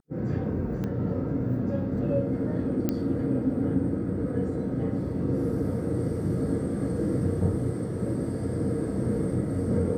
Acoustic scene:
subway